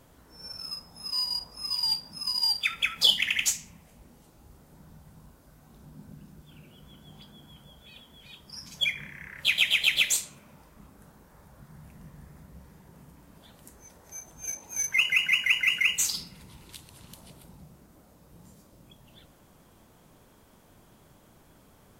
Usignolo - Nightingale
A nightingale in the north of Italy at about 10 p.m.
bird, nightingale, birds, usignolo, spring, field-recording, night, nature, birdsong, Italy